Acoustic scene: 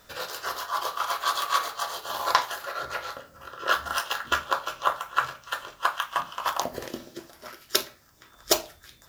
restroom